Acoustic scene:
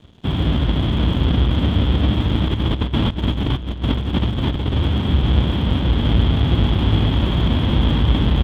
street